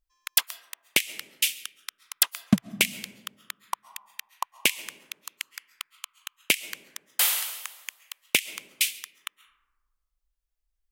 GlitchDybDrumVerse 130bpm
glitch, loop, drum